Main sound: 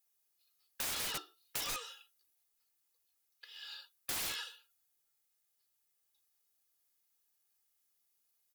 cough